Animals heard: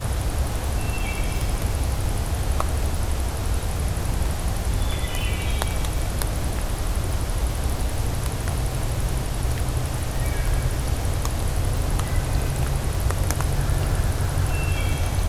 Wood Thrush